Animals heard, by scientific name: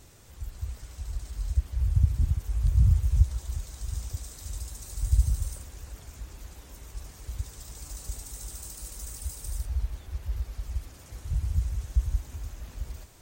Chorthippus biguttulus